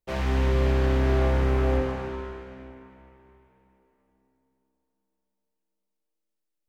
braaaam7 push tg resonance
A collection of "BRAAAMs" I made the other day. No samples at all were used, it's all NI Kontakt stock Brass / NI Massive / Sonivox Orchestral Companion Strings stacked and run through various plugins. Most of the BRAAAMs are simply C notes (plus octaves).
arrival, battle, braaam, brass, cinematic, dramatic, epic, fanfare, film, heroic, hit, hollywood, inception, movie, mysterious, orchestral, rap, scifi, soundtrack, strings, suspense, tension, trailer